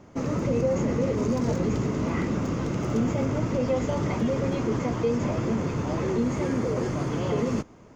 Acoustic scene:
subway